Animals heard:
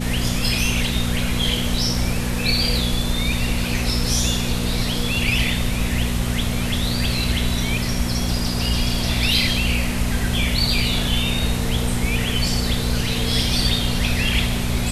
Common Yellowthroat, Eastern Wood-Pewee, Gray Catbird, Great Crested Flycatcher, Northern Cardinal, Northern Waterthrush